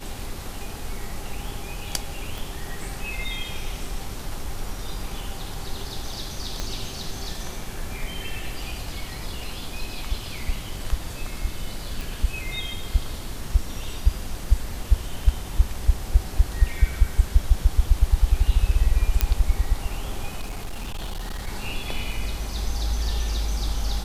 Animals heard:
Black-throated Green Warbler, Ovenbird, Red-eyed Vireo, Rose-breasted Grosbeak, Ruffed Grouse, Wood Thrush